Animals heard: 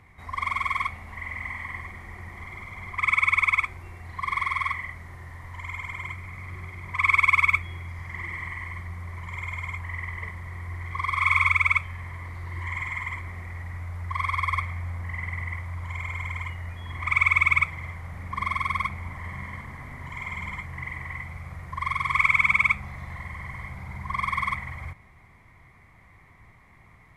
Wood Thrush